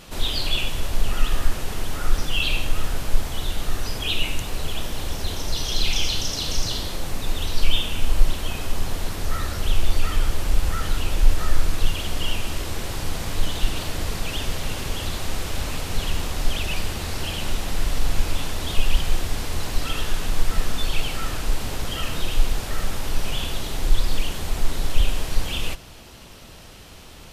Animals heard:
American Crow, Ovenbird, Red-eyed Vireo